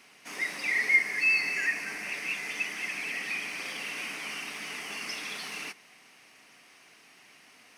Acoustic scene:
park